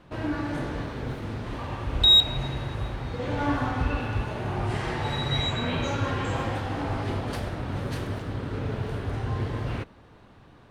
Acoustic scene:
subway station